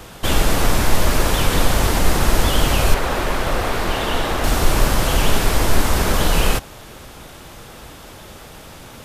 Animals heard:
Red-eyed Vireo